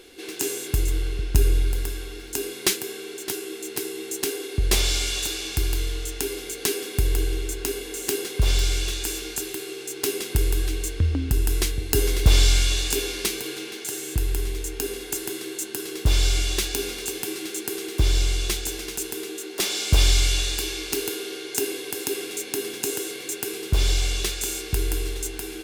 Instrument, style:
drum kit, jazz